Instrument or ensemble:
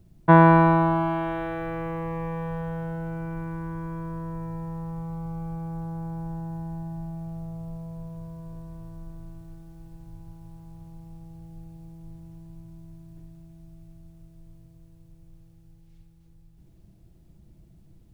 grand piano